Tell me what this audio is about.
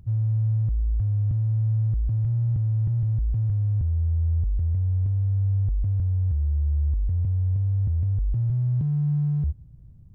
Made with FruityLoops. Low frequency, not suitable for cheap speakers.